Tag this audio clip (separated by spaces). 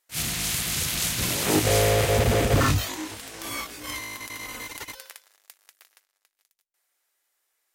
electronic noise sci-fi soundeffect strange